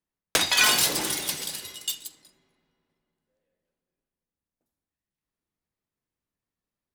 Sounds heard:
shatter, glass